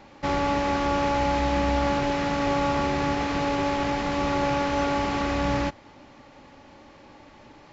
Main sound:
fan